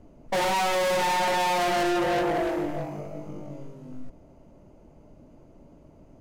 This sound almost sound's like a monster screaming and screeching quietly almost and sound's like it's echoing as well.